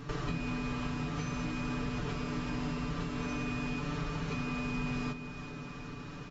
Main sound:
slide rail